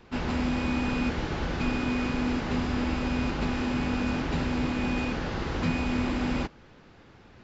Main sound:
slide rail